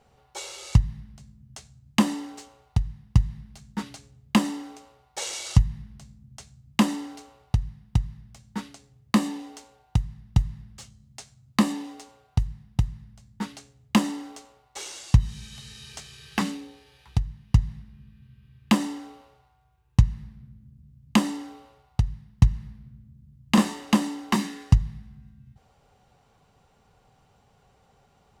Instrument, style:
drum kit, rock